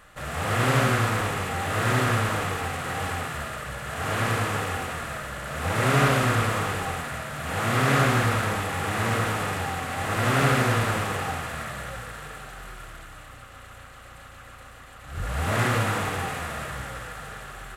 Henkilöauto, kaasutus / A car revving, Lada 1500 Combi, a 1981 model
Lada 1500 Combi, vm 1981. Käynnistys, kaasuttelua, moottori sammuu. Äänitetty auton edestä.
Paikka/Place: Suomi / Finland / Karkkila
Aika/Date: 03.10.1983
Auto, Yleisradio, Field-Recording, Autot, Autoilu, Finnish-Broadcasting-Company, Suomi, Tehosteet, Finland, Motoring, Soundfx, Yle, Cars